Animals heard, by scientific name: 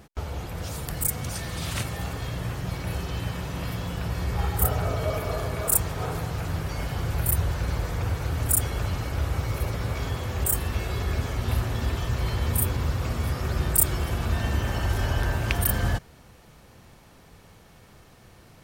Pholidoptera griseoaptera